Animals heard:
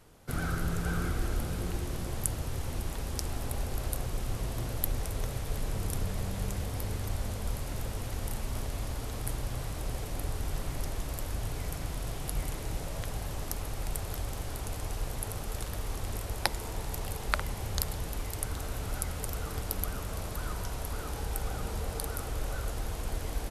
American Crow